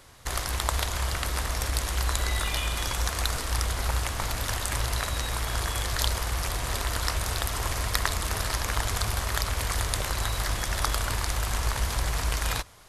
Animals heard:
Black-capped Chickadee, Wood Thrush